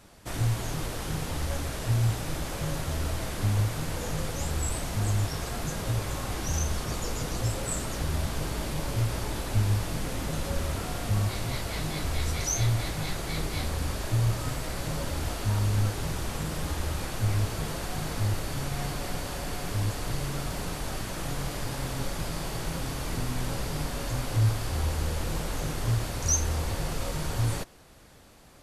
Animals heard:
Chestnut-capped Brushfinch, unidentified bird